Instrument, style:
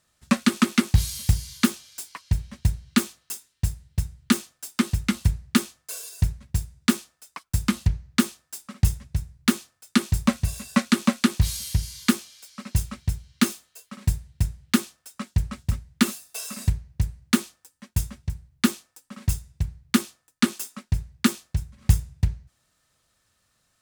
drum kit, funk